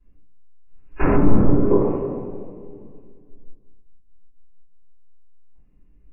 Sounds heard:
boom, explosion